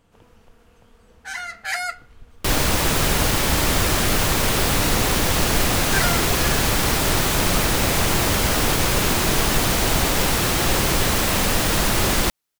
Bird and bees
Recording chain: AT3032 microphones - Sound Devices MixPre - Edirol R09HR
sound-recordist, australian-magpie, squak, out-take